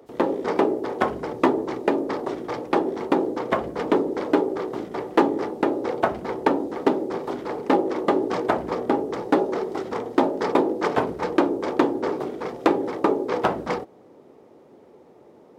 Continued experiments on own design of drums. All four are closed bodies, skin is synthetic and sticks are aluminium, glass or plastic.
drums, experimental, rythms